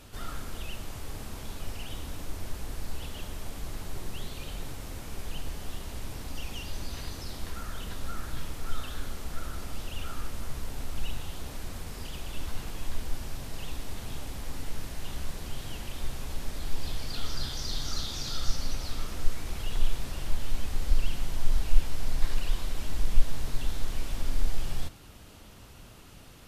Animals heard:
American Crow, Chestnut-sided Warbler, Ovenbird, Red-eyed Vireo